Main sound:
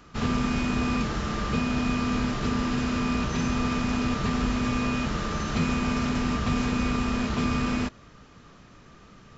slide rail